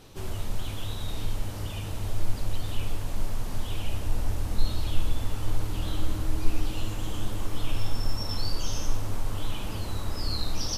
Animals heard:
Black-throated Blue Warbler, Black-throated Green Warbler, Eastern Wood pewee, Red-eyed Vireo